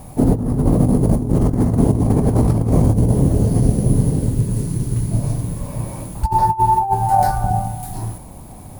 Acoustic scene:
elevator